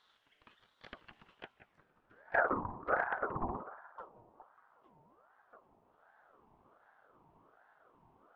patio door01
Opening the door of a covered patio
thumping, thud, thump, thudding, banging, bang